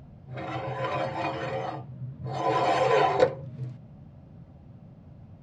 Brushing Against Metal
brush, impact, steel, blade, percussion, clank, ting, scabbard, metal, ring, bell, sharpen, shing, sharp, knife, scrape, metallic, hit, clang, sword